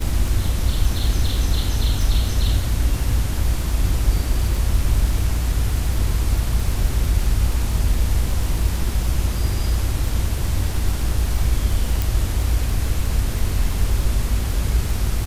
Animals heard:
Black-throated Green Warbler, Ovenbird